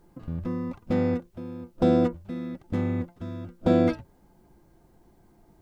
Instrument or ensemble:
acoustic guitar